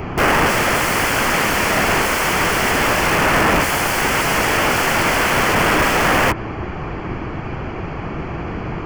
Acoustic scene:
subway station